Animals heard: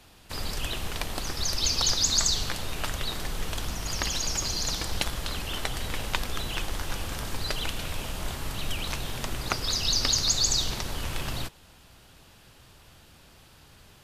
Chestnut-sided Warbler, Red-eyed Vireo